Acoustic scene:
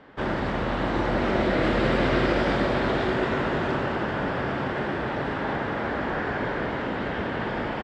street